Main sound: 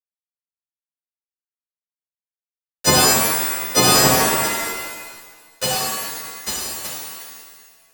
cough